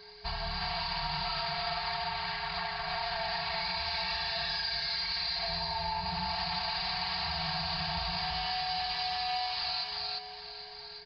mach g 28lgmp2
A very noisy feedback driven guitar sample made with my Strat and heavy with effects.
electronic, feedback, guitar, loop, monster, music, noise, processed, rhythmic, roar